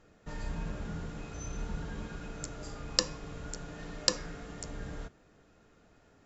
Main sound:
valve